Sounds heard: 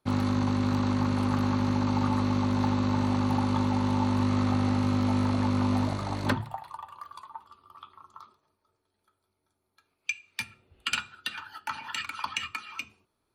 coffee machine, cutlery dishes, running water